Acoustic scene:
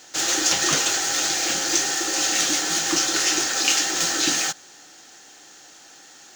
restroom